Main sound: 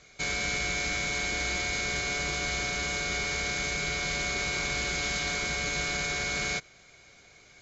pump